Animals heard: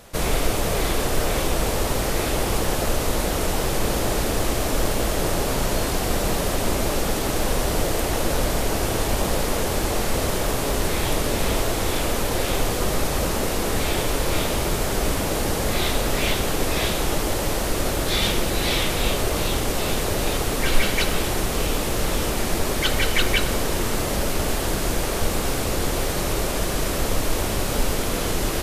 American Robin, Steller's Jay